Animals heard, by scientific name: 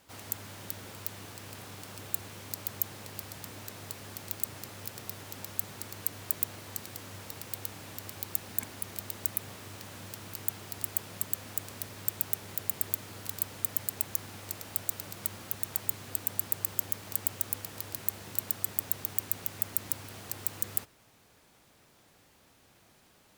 Canariola emarginata